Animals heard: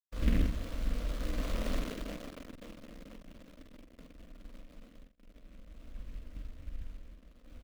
Eurasian Skylark